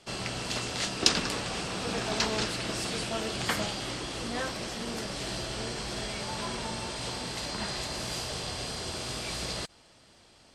philadelphia cvsbroadst
Inside the CVS on Broad St by the stadiums in Philadelphia recorded with DS-40 and edited in Wavosaur.
city, philadelphia